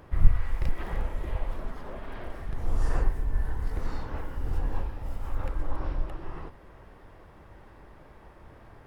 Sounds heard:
wind